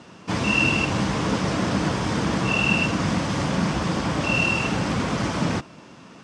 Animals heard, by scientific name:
Oecanthus pellucens